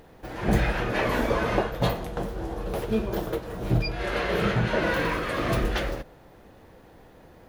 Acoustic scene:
elevator